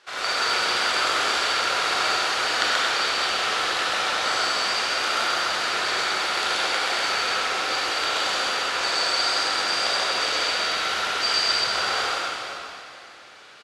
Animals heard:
American Robin